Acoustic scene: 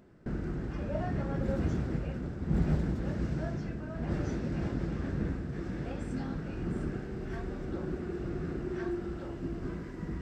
subway